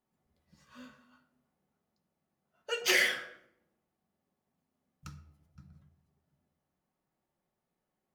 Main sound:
sneeze